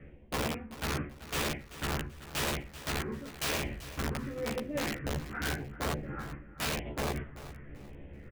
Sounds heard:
hammer, tools